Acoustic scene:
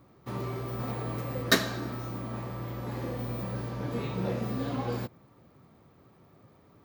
cafe